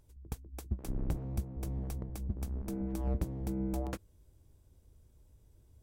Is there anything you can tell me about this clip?
It is a one measure 4/4 drumloop at 114 bpm, created with the Waldorf Attack VSTi within Cubase SX.
The loop has a low tempo more experimental electro feel with some
expressive bass sounds, most of them having a pitch of C. The drumloop
for loops 10 till 19 is always the same. The variation is in the bass.
Loops 18 and 19 contain the drums only, where 09 is the most stripped
version of the two. Mastering (EQ, Stereo Enhancer, Multi-Band expand/compress/limit, dither, fades at start and/or end) done within Wavelab.